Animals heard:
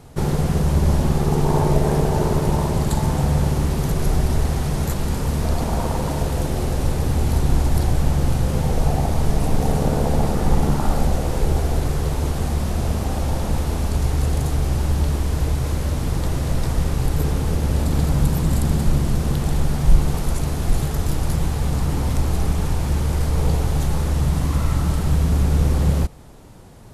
Red-bellied Woodpecker